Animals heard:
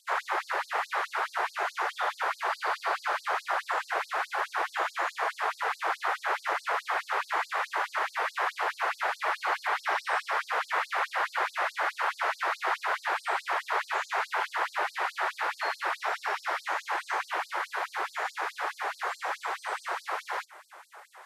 Eastern Towhee, unidentified bird